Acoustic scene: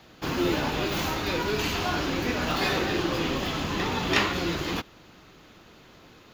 crowded indoor